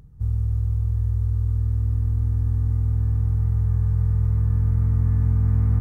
cymbal-reverse
Sound of big 24" Paiste 2002 ride. Hit with felt tip stick.